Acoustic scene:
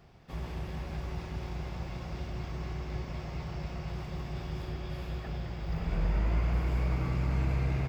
street